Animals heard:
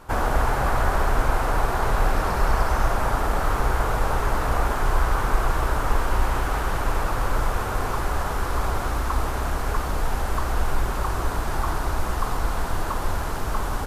Black-throated Blue Warbler